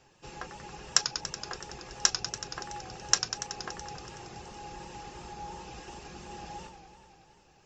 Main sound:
valve